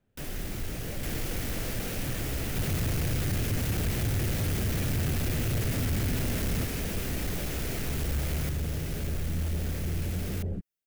boardwalk near busy street downtown low angle pedestrians footsteps and nearby heavy traffic2 India
angle, boardwalk, busy, downtown, footsteps, India, low, near, pedestrians, street, traffic